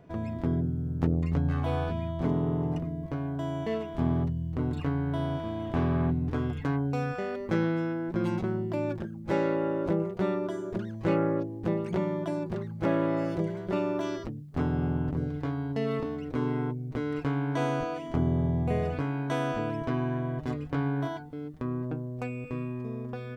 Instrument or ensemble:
acoustic guitar